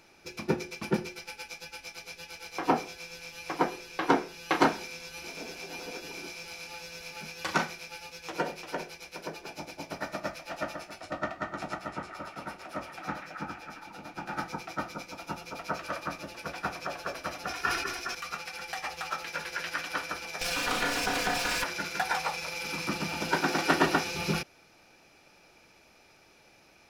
Scratching cello in electroacoustic music
This is a recording made in a rehearsal session for an electroacoustic orchestra. The cello's wooden body is scratched with hand and the resulting sound is transformed in an electroacoustic orchestra.
geo-ip, cello, scratching, creaking, electro-acoustic